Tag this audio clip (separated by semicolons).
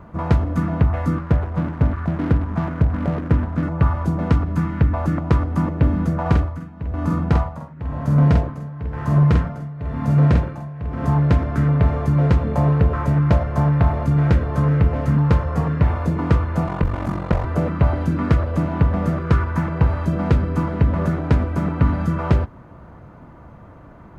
background; electronic; game; game-music; melody; synth; techno; track; trance